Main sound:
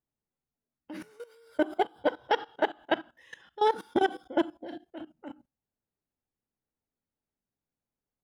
laughter